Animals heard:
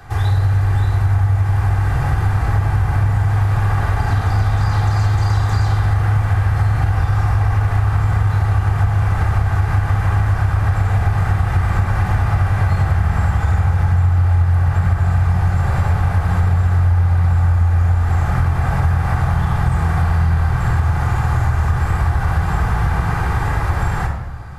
Eastern Towhee, Ovenbird